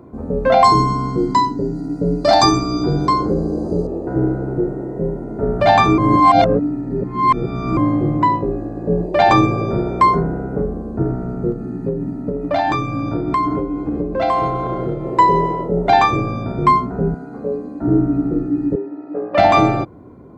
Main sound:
piano